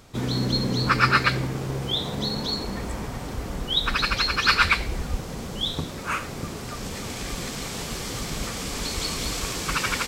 Two magpies calling to each other. Some other birds in background. Also some wind in trees. Recorded with a Zoom H2.
bird, birds, field-recording, forest, leaves, magpie, magpies, morning, norway, trees, wind